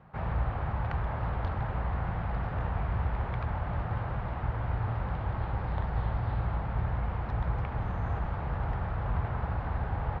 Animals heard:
Blue-winged Warbler